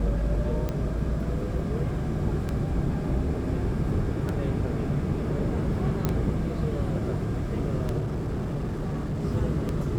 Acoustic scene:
subway